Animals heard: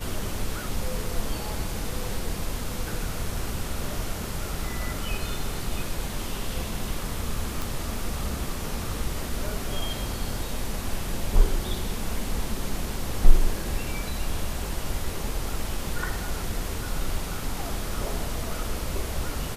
American Crow, Hermit Thrush